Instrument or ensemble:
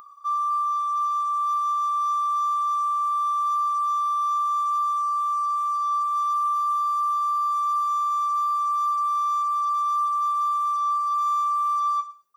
baroque soprano recorder